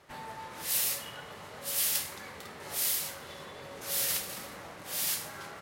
Sweeping in a busy street
Sounds recorded from roads of Mumbai.